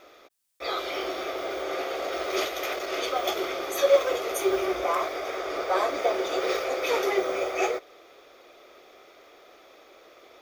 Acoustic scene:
bus